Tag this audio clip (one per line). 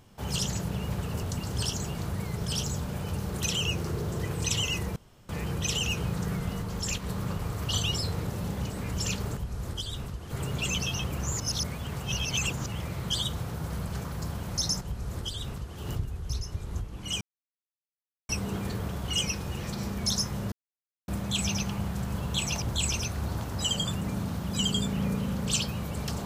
Ladner
drizzle
birdsong
robin
early
morning